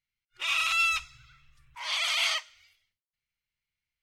Two Australian Corella screeches.